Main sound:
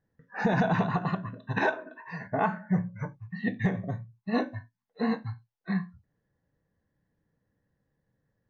laughter